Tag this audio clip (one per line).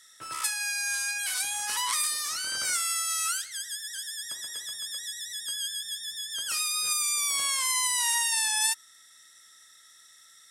fun
inflate
noise
balloon